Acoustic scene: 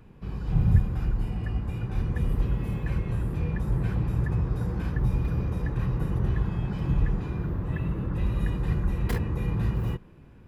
car